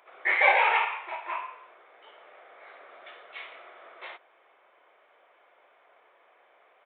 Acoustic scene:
elevator